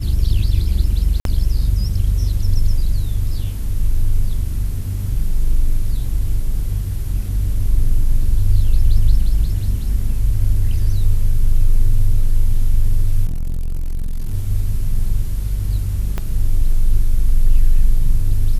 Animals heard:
Eurasian Skylark, Hawaii Amakihi